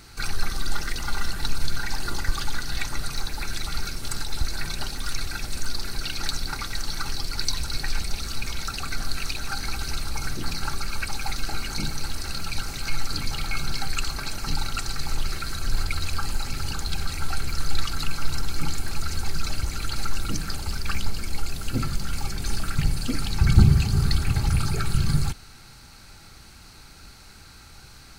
gurgle water in pipe
The water gurgles in the drain sewer pipe. The flow of the water from the bath. The microphone was placed close to the pipe.
Recorded 11-03-2013.
XY-stereo, Tascam DR-40